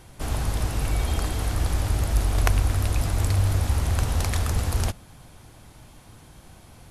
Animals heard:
Wood Thrush